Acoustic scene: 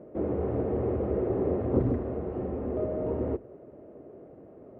car